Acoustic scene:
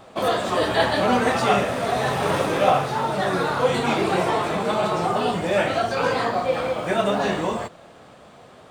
crowded indoor